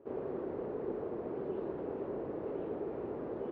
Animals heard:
Red-eyed Vireo